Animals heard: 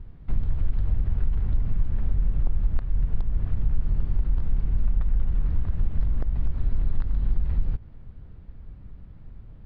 Black-throated Green Warbler, Ovenbird